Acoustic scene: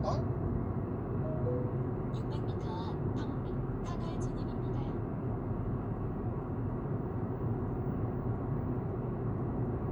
car